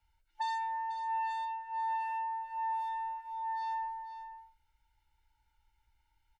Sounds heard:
wind instrument and woodwind instrument, musical instrument, music